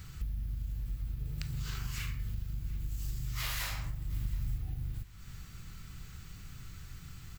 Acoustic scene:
elevator